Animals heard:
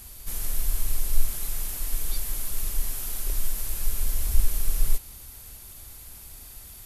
Hawaii Amakihi